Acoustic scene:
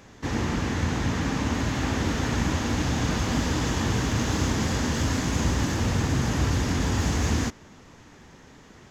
subway station